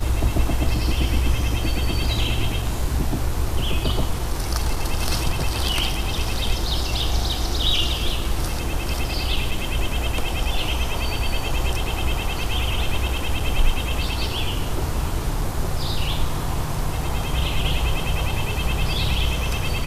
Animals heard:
Black-throated Green Warbler, Broad-winged Hawk, Ovenbird, Red-breasted Nuthatch, Red-eyed Vireo, Yellow-bellied Sapsucker